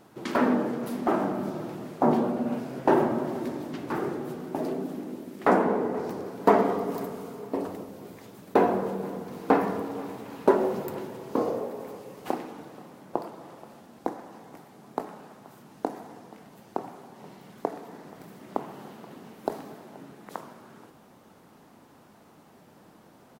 Gormley model sculpture
The sound of footsteps while walking inside Anthony Gormley's metal sculpture at the White Cube gallery in London, with the last few seconds recorded while walking on the concrete floor of the galley after coming out of the sculpture. The sound echoes inside the metal sculpture and sound from other people can be heard at the beginning.
echoe, metal, footsteps